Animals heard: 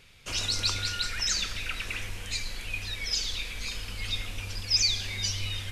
Hawaii Amakihi, Hawaii Creeper, Japanese Bush Warbler, Omao, Red-billed Leiothrix, Warbling White-eye